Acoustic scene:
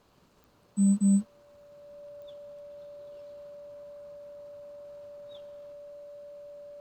park